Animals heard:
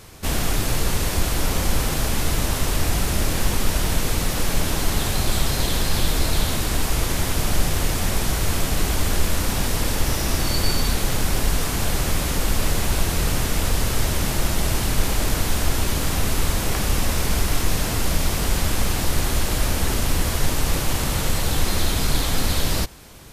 Black-throated Green Warbler, Ovenbird